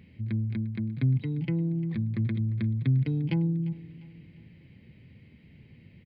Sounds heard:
electric guitar, guitar, plucked string instrument, musical instrument, music